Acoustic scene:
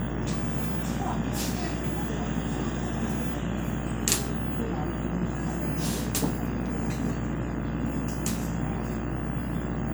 bus